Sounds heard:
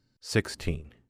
speech, human voice